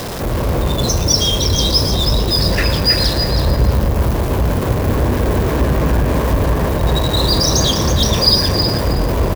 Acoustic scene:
park